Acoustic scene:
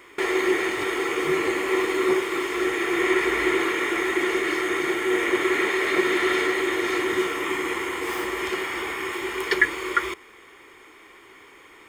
car